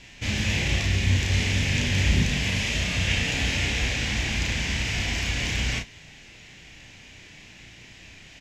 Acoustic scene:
street